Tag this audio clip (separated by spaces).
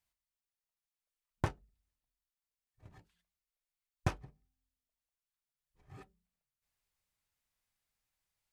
bottle drinking Foley glass handling-noise movement onesoundperday2018 preparation